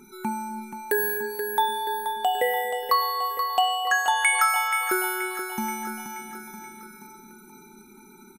bells made with sine waves
bell, synth, bell-sounds